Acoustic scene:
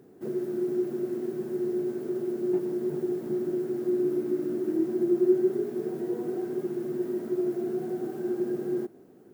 subway